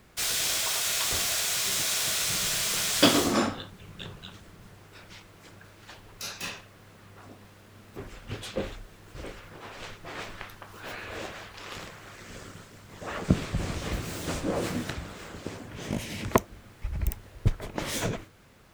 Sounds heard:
cutlery dishes, footsteps, light switch, running water